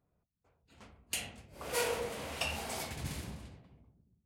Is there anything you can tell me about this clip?
long-metal-scrape-02
Metal hits, rumbles, scrapes. Original sound was a shed door. Cut up and edited sound 264889 by EpicWizard.